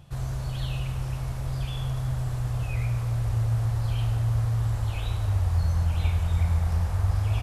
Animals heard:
Gray Catbird, Red-eyed Vireo